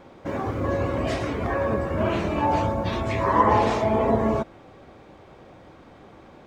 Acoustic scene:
cafe